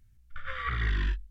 beast-sigh-03
friction, idiophone, wood, daxophone